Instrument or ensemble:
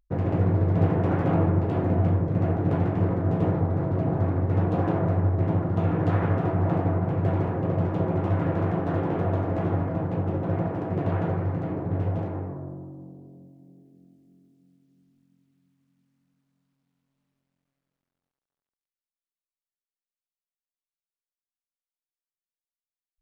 timpani